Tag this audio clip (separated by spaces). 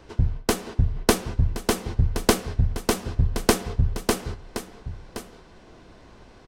snaredrum bassdrum drums drumloop drum-loop 120bpm